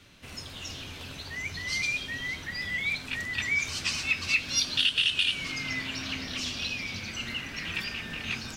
20060426.bolin.day.01
mixture of various bird species singing near a pond. Great Reed Warbler calls stand out / multiples cantos de pájaros cerca de una laguna
birds, field-recording, insects, marshes, nature